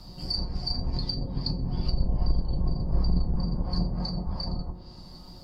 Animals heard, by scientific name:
Gryllus campestris